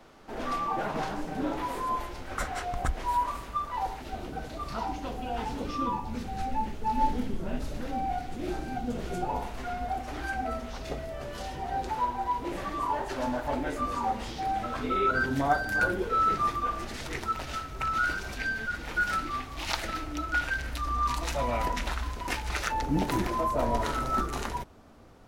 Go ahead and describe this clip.
at the castle
On the way up to the Quedlinburg castle-hill a bloke was playing the flute. Felt just right. PCM-D50 inside mics.
castle, church, fieldrecording, flute, harz, quedlinburg